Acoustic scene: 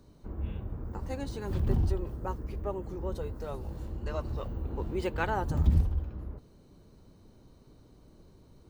car